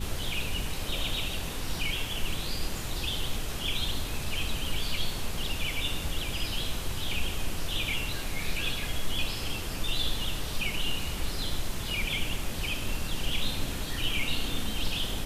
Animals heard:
Red-eyed Vireo